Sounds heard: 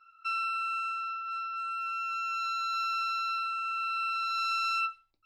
wind instrument and woodwind instrument, musical instrument, music